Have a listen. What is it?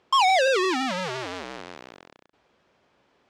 Simple retro video game sound effects created using the amazing, free ChipTone tool.
For this pack I selected the LOSE generator as a starting point.
It's always nice to hear back from you.
What projects did you use these sounds for?
retro, 8-bit, lose, eightbit, computer, over, again, problem, video, loose, death, arcade, fail, end, chip, loser, failure, deadly, classic, electronic, hurt, game, damage, finish, raw, start, hit